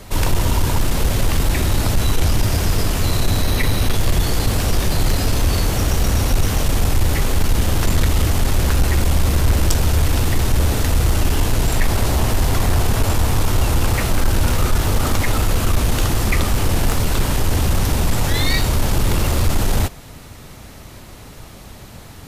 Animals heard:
American Crow, Hermit Thrush, Pileated Woodpecker, Winter Wren